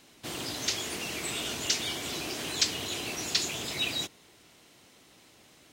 field spring ambiance with lots of birds singing (hoopoe blackcap great-tit serin), occasional planes overheading and dogs barking. Recorded near Carcabuey (Cordoba, S Spain). These files named joyful.spring are cut from a single longer recording an can be pasted together